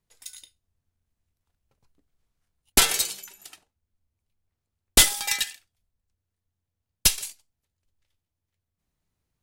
breaking glass (4x)
Recorded with H4 in garage. Plate glass broken with hammer
glass, crash